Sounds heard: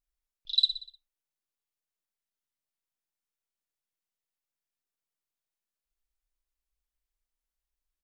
cricket, insect, wild animals, animal